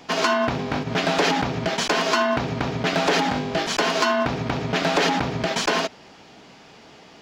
drummer X remix 3 (original : "junk break" by VEXST)
VST slicex combination + FL studio sequencer + db glitch effect vst
groovy, loops, drum, quantized, loop, drumloops, drums, beats, beat